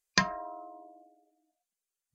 Thin bell ding 1
A short, thin bell chiming.
chime, ding, dong